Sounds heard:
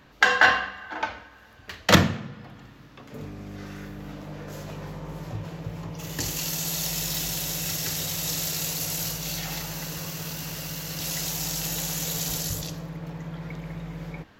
cutlery dishes, microwave, running water